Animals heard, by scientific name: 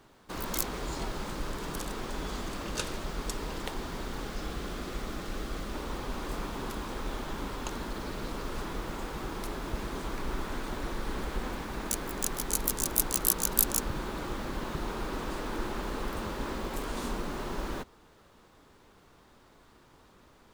Dociostaurus jagoi